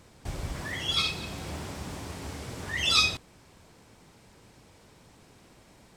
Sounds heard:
bird, wild animals, animal